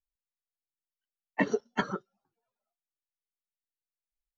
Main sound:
cough